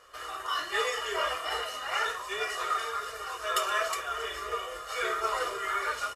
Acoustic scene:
crowded indoor